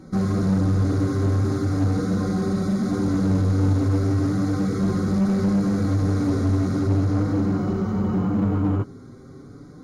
dare-26 voicesynth spectral smeared
MBROLA-MB-EN1 voice in eSpeak monologues words randomly generated by Namelur.
Generated babbling is then processed by chain GRM Comb -> GRM Evolution -> UVI SparkVerb.
Some normalizing and hiss reduction applied after effects.
This is alternative realization of toiletrolltube's idea for sound creation with example implementation here:
dare-26, voice, evolving, soundscape